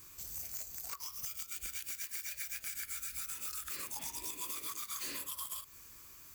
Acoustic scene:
restroom